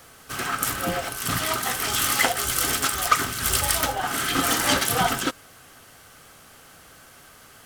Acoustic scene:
kitchen